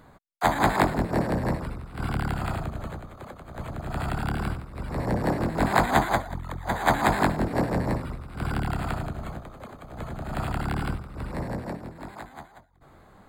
Evil Laught 01 HR
Made this sound with a HCM Synth called Tone2 Gladiator.
hell, hcm, awesome, laught, tone2, dark, synthesis, evil, gladiator, haha, laughter